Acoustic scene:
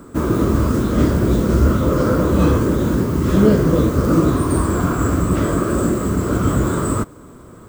park